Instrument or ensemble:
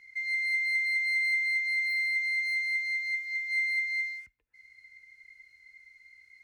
harmonica-hohner-special